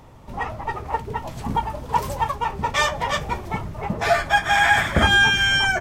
chicken flock
clucking, farm, chicken, rooster, cluck, hen, chickens, cock, chirp, bird